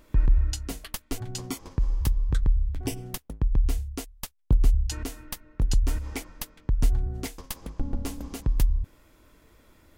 TechOddLoop5 LC 110bpm
Odd Techno Loop
loop, odd, techno